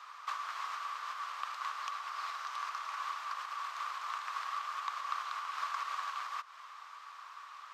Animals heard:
Black-throated Blue Warbler